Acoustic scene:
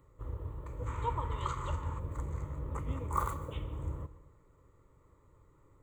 park